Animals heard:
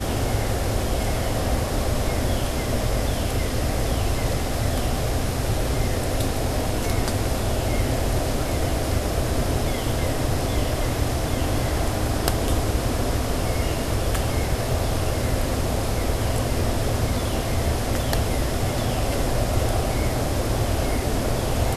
Northern Cardinal